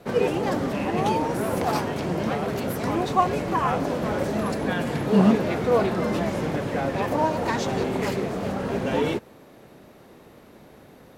140812 Vienna StefansplatzAida F
4ch surround recording of the Stefansplatz in Vienna/Austria, near the Café Aida. It's a weekday afternoon in summer, lots of people are walking around the recorder on diverse shopping errands.
Recording conducted with a Zoom H2.
These are the FRONT channels, mics set to 90° dispersion.